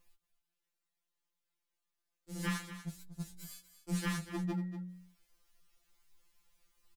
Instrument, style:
drum kit, funk